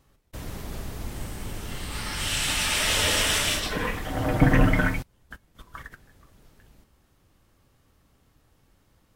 This sound is recorded by Philips GoGear Raga player.
On the start water flows into washbasin and later flows though canal.